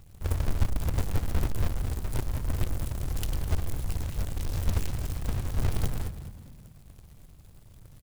I crumpled up some newspaper, applied a lighter's flame, threw it into an old 1940s wood burning stove and got a roaring fire going. The intensity of the fire rumbles the glass on the front of the stove.